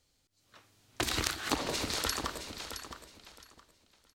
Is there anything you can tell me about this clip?
03 crash into a crate
Cat crashing into a crate